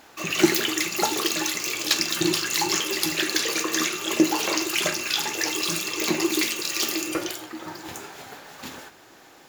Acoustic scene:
restroom